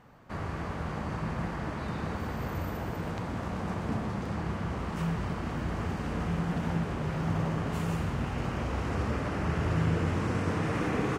Louisville Downtown
Recorded at Jefferson Square Park. Recorded around 9am on 1/30/2018. Recorded with a Sound Devices MixPre-3 with two Rode NT5's in a X-Y setup.
cityscape, congestion, talking, ambient, Road, people, atmosphere, Public, Transportation, Street, trucks, design, Travel, Transport, Cars, Passing, field-recording, downtown, Traffic, Bus, walking, Louisville, sound, general-noise, soundscape, City, Kentucky, footsteps